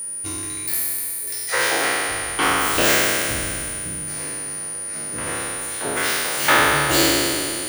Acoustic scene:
restroom